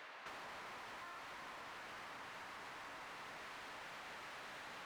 som exterior cidade
som exterior de uma cidade